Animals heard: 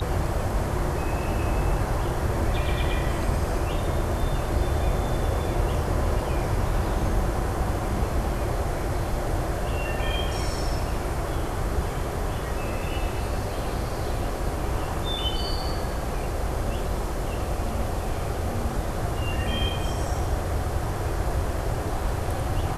American Robin, Song Sparrow, Wood Thrush